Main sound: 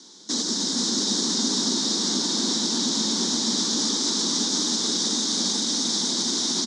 waves